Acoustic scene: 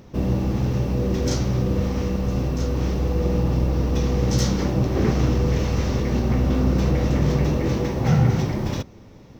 elevator